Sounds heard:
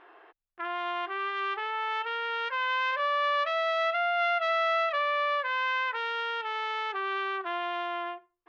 trumpet, brass instrument, musical instrument, music